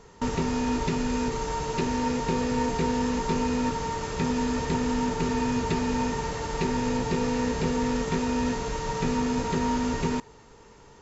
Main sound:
slide rail